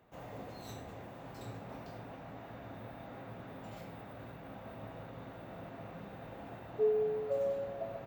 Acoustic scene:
elevator